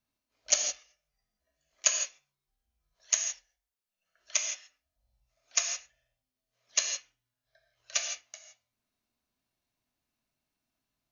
hedge hand clippers
Hedge clippers (hand operated vs motorized) for Foley sfx. (These hedge clippers are from my shed)
hedge, foley, trimmers, tool, garden, tools, hand, clippers